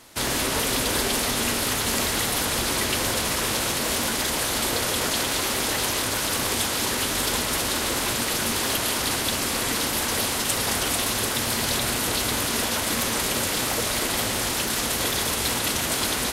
Ambient sound of rain and thunder out of a Berlin window.
Crediting is not necessary but appreciated.
Recorded with a Zoom H2n.
nature, thunder, weather, city, rain, ambient, lightning, raining, h2n, zoom, field-recording, storm